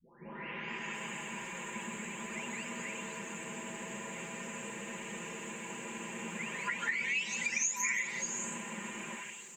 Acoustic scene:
car